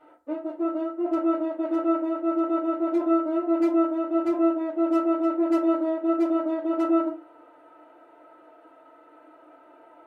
Different examples of a samba batucada instrument, making typical sqeaking sounds. Marantz PMD 671, OKM binaural or Vivanco EM35.
brazil, drum, groove, pattern, percussion, rhythm, samba